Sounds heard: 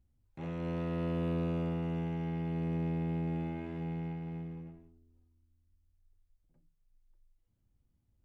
bowed string instrument, musical instrument, music